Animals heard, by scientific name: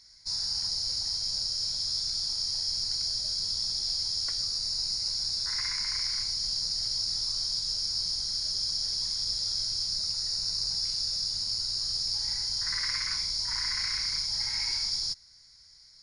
Boana albopunctata